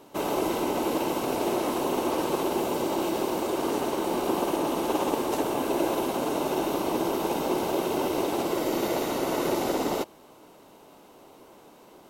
This was recorded at a street stall in Old Delhi. It's a gas stove used for cooking, very often for making chai. You can hear some conversations in the background.
gas, street